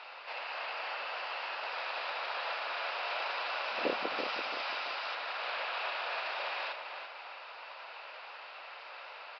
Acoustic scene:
street